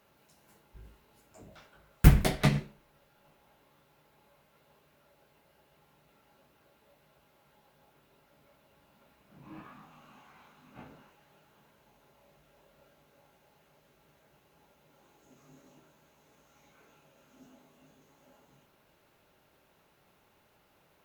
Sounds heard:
door open close, footsteps, toilet flushing